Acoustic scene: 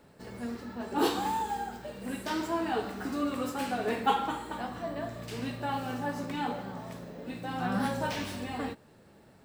cafe